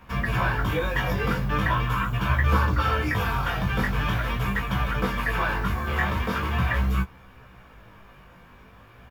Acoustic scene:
car